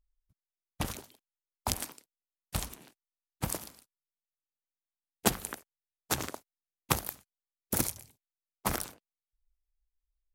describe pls
Footsteps Boots Gritty Ground Woods Barks Mono
Footsteps sequence on Gritty Ground (woods and barks) - Boots - Walk (x5) // Run (x5).
Gear : Tascam DR-05
bark, barks, boots, dirty, field, foot, footstep, footsteps, gritty, ground, recording, run, running, step, steps, tascam, walk, walking, wood, woods